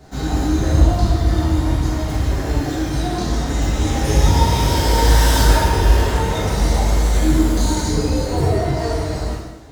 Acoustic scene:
street